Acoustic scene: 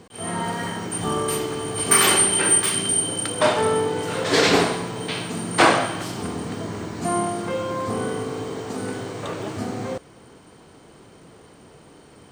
cafe